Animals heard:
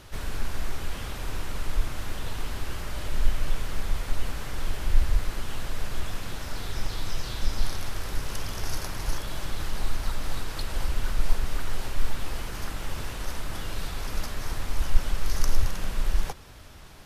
Ovenbird